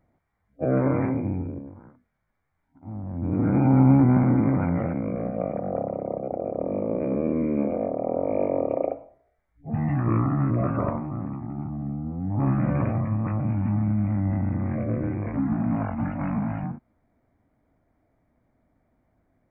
I Need to Eat Something...
Ooooooooooooooooooooooooooooooooooooooooooouuuuuuuuuuuuuuuuuuuuuuuuuuuuuuuggggggggggggggggggggghhhhhhh!!!!!!!!!!!!!!!!! Uggggggggggh! 260 whole hours without food, my grumbling stomach is very hungry and angry. Seriously, I need to eat something, but I decided to wait a while longer to eat.
grumbles, borborygmus, hungry, moan, starving, moaning, females, rumbles, borborygmi, starvation, belly, growling, recording, rumbling, grumbling, sound, roars, sounds, roaring, grumble, growls, soundeffect, growl, humans, tummy, moans, stomach, roar, rumble